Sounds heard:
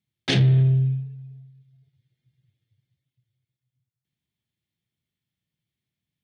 guitar, plucked string instrument, musical instrument, music